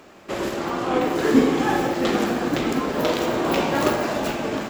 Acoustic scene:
crowded indoor